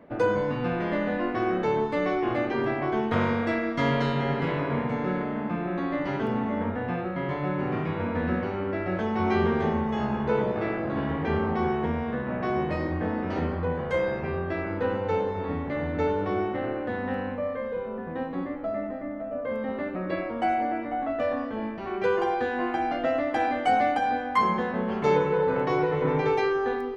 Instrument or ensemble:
solo piano